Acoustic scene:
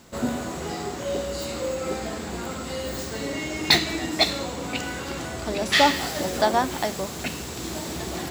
restaurant